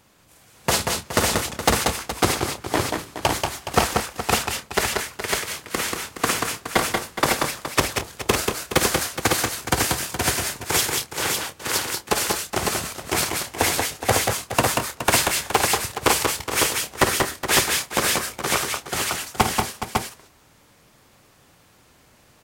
Beating Carpet Rug Cleaning Hard Pack
Beat, field-recording, Fabric, Carpet, tempo, Hard, Beating, Clothes, Desert, Pack, Cotton, Sample, Fast, Indoors, Washing, Dust, Hot, Drum, Drying, Rug, Cleaning, Kitchen, Dry, Garden